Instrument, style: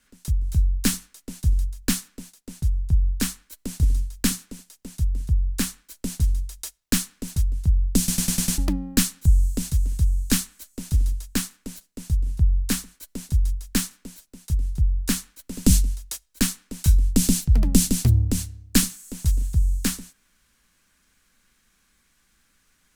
drum kit, latin